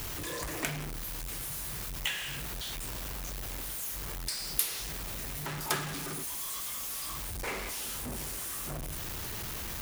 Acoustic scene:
restroom